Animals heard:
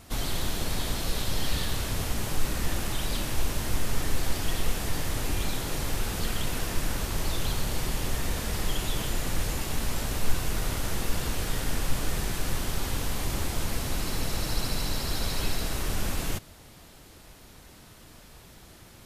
Blackburnian Warbler, Blue Jay, Ovenbird, Pine Warbler, Red-eyed Vireo